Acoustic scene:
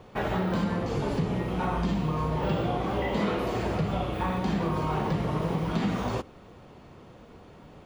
cafe